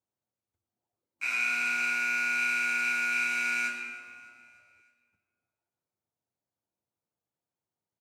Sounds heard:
alarm